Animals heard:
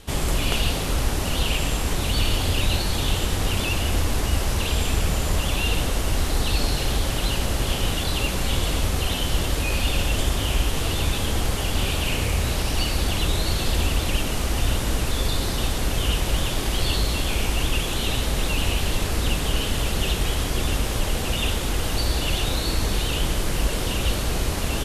Eastern Wood-Pewee, Red-eyed Vireo, Scarlet Tanager